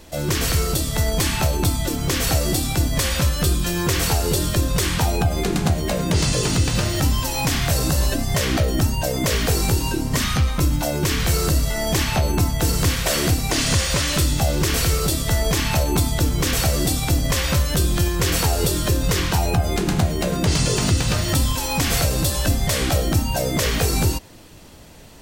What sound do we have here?
Charade 134 Dm
EDM Electronic Music Dance 134 BPM
134, BPM, Dance, EDM, Electronic, Music